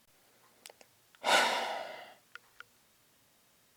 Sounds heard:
sigh, breathing, respiratory sounds, human voice